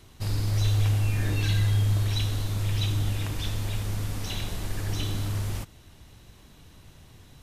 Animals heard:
American Robin, Hermit Thrush, Pine Warbler